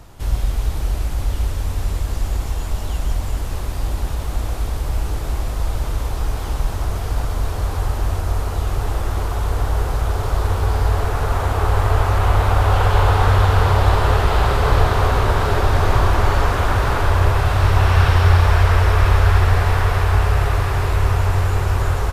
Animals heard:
Black-and-white Warbler